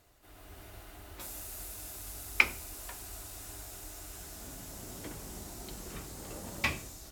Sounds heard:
sliding door, train, rail transport, vehicle, door, domestic sounds and home sounds